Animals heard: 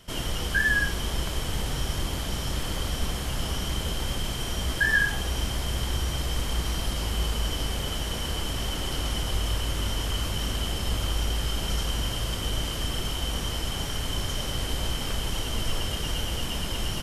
Long-tailed Manakin